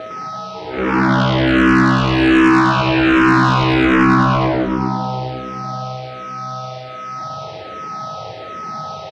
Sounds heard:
bowed string instrument, musical instrument, music